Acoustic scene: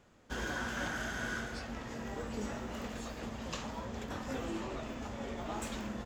crowded indoor